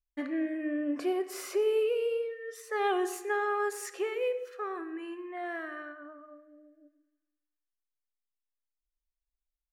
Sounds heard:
female singing, human voice, singing